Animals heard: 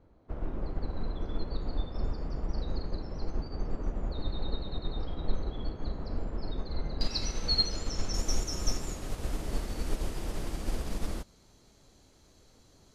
Black-throated Green Warbler, Hermit Thrush, Winter Wren, Yellow-rumped Warbler